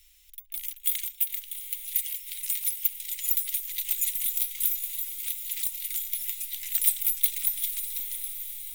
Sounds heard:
keys jangling, domestic sounds and home sounds